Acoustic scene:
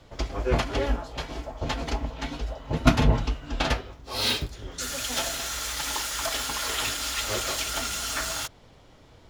kitchen